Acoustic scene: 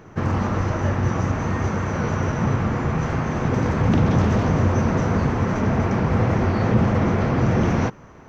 bus